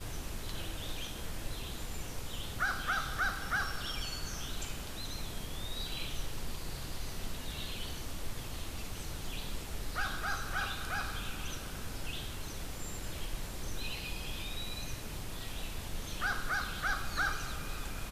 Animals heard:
American Crow, Black-throated Green Warbler, Cedar Waxwing, Eastern Wood pewee, Red-eyed Vireo